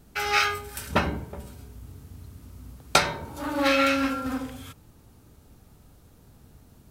Metal Gate 01
Metal gate on a trailer opening and closing.
closing, creak, gate, metal, opening